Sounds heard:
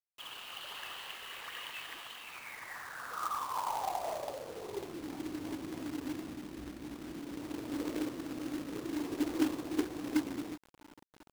ocean, water